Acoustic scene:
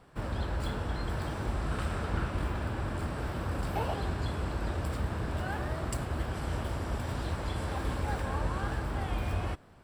park